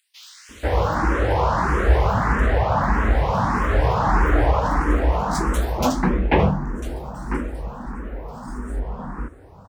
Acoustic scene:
elevator